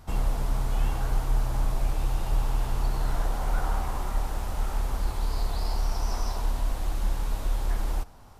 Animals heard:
Northern Parula, Red-breasted Nuthatch